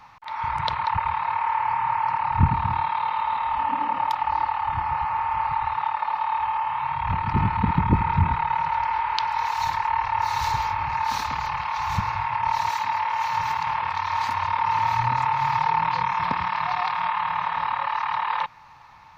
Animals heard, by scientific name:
Cystosoma saundersii